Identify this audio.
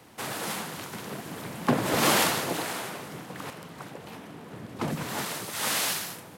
Boat waves 2
boat, ambience, sea, waves, field-recording